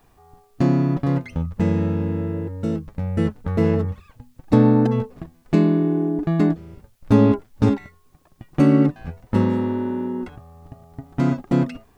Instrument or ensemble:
acoustic guitar